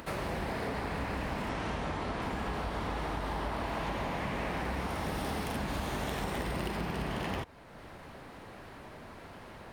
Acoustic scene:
street